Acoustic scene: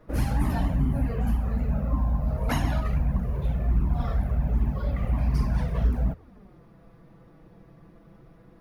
restaurant